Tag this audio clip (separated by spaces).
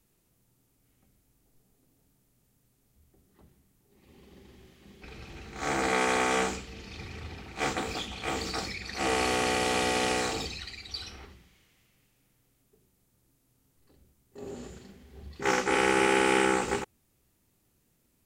handwerker bohrmaschiene drill craftsman hammer